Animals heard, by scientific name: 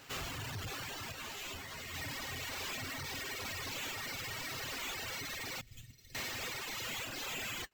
Psaltoda harrisii